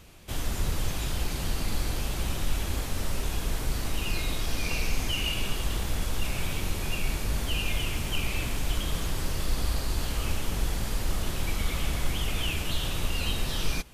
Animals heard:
American Crow, American Robin, Black-throated Blue Warbler, Blackburnian Warbler, Pine Warbler, Scarlet Tanager, Veery